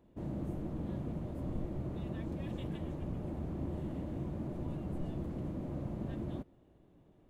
Ambience INT airplane flying german chatter 2
Ambience, INT, airplane, chatter, flying, german